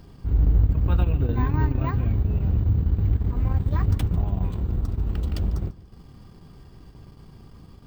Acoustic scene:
car